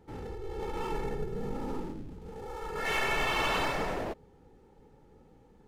Mchn AmbienceAA
Part of a Synthetic Machinery Audio Pack that i've created.
amSynth and a load of various Ladspa, LV2 filters used. Enjoy!
Machine, Machinery, Mechanical, Sci-fi, Synthetic